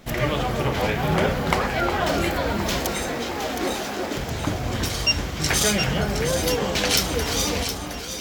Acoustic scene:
crowded indoor